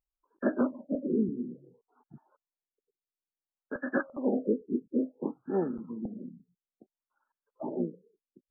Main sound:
throat clearing